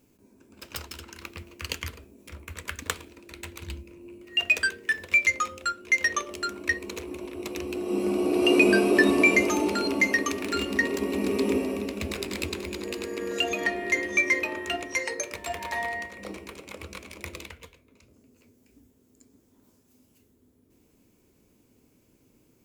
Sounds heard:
keyboard typing, phone ringing, vacuum cleaner